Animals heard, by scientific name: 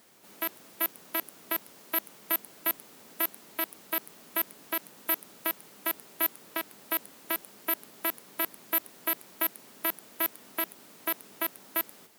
Hexacentrus unicolor